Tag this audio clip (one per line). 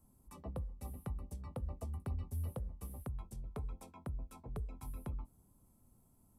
beat
dance
loop
deep
drop
happy
house
electro